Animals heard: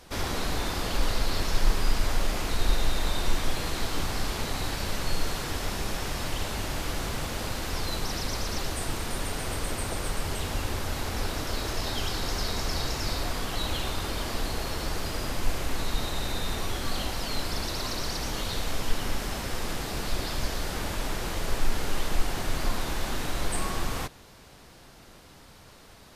Black-throated Blue Warbler, Ovenbird, Red-eyed Vireo, Winter Wren